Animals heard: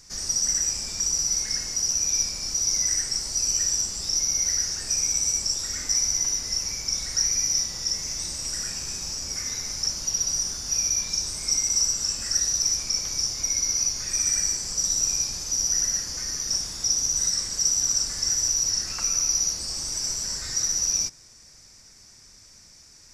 Hauxwell's Thrush